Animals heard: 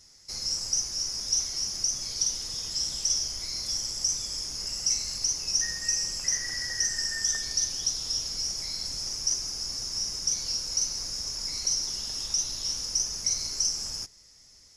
Black-capped Becard, Black-faced Antthrush, Dusky-capped Greenlet, Long-winged Antwren, unidentified bird